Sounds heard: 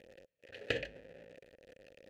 slam, door, domestic sounds and home sounds